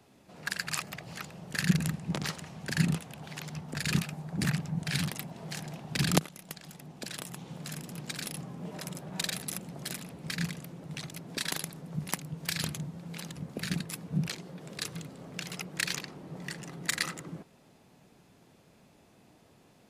the sound of a co-workers tool belt walking through the hall
footsteps, tool-belt, walking